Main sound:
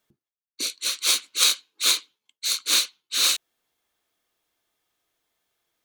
sniff